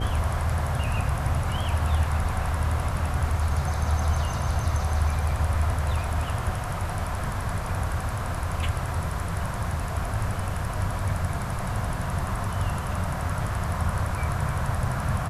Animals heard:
American Robin, Common Grackle, Swamp Sparrow